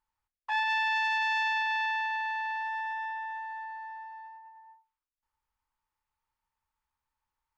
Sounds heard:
trumpet, brass instrument, musical instrument, music